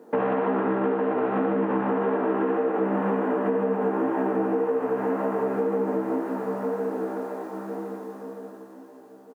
A quick inception/movie trailer horn I made in garageband by layering multiple instruments and adding some distortion.